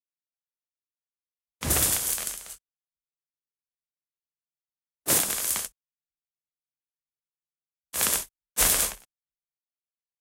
Sähköisiä räsähdyksiä / Electrical, short crackling, cracking, hissing sounds, like short-circuit, electric fault or electric shock, a close sound
Sähköisiä sähähdyksiä, esim. sähkövika, oikosulku, sähköisku. Lähiääni.
Äänitetty / Rec: Analoginen nauha / Analog tape
Paikka/Place: Yle / Finland / Tehostearkisto, studio / Soundfx archive studio
Aika/Date: 1980-luku / 1980s